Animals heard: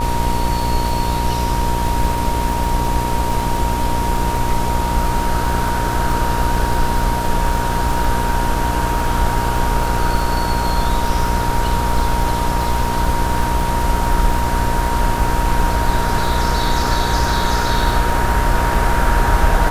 Black-throated Green Warbler, Ovenbird